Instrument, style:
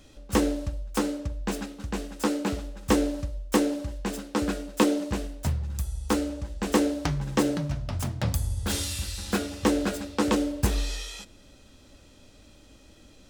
drum kit, neworleans